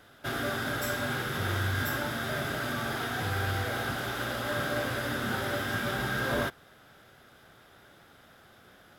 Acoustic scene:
cafe